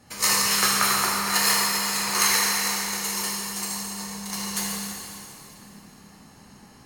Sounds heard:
cutlery dishes, microwave